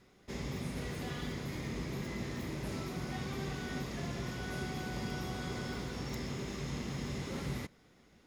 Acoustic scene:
cafe